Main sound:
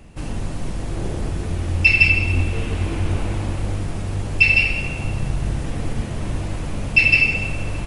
beep or bleep